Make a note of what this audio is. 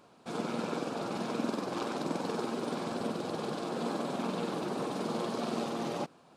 A helicopter gradually coming closer and then cutting the engines.
Helicopter, Flight, Aircraft, Chopper, Plane